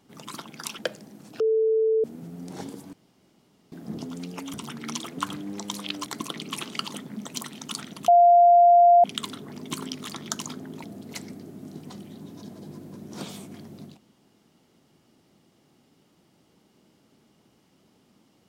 rhythm dog drinking 1
Rhythm of a dog drinking water (Barcelona). Recorded with MD Sony MZ-R30 & ECM-929LT microphone.
dog, drinking, rhythm